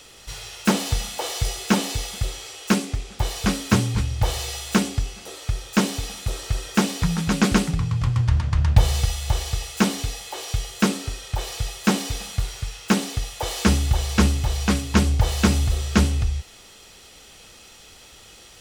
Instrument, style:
drum kit, rock